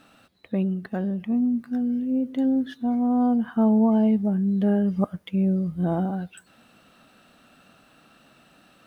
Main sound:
sigh